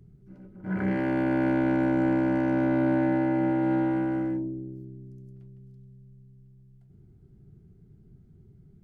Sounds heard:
bowed string instrument, musical instrument, music